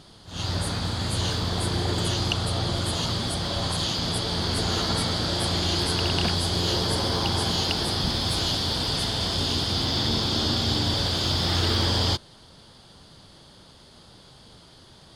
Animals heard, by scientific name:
Yoyetta repetens